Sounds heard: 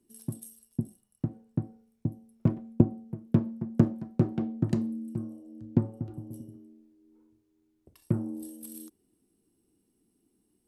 tambourine, percussion, musical instrument, music